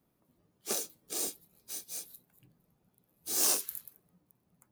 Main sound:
sniff